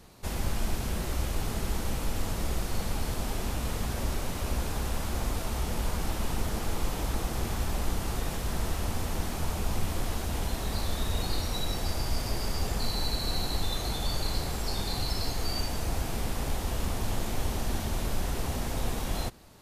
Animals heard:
Black-throated Green Warbler, Winter Wren